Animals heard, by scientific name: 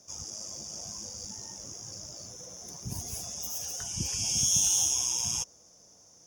Cicada barbara